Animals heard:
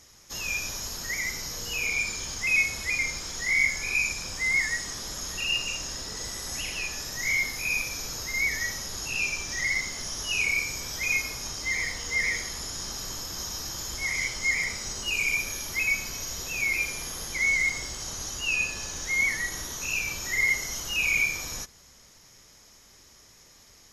Amazonian Motmot, Black-faced Antthrush, Cinereous Tinamou, Hauxwell's Thrush